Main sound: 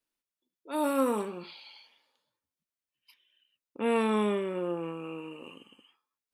sigh